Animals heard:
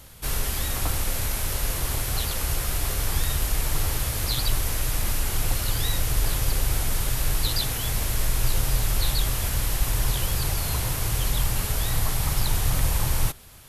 Eurasian Skylark, Hawaii Amakihi